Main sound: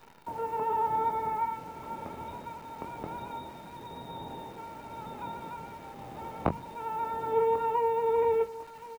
mosquito